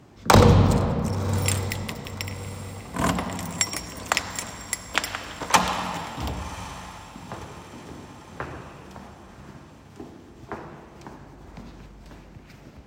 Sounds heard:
door open close, footsteps, keychain